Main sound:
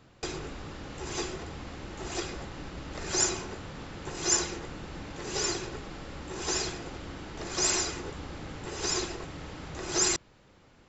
slide rail